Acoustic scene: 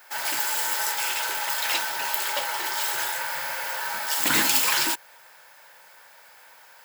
restroom